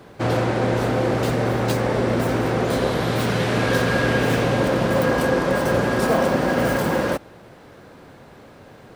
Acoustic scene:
subway station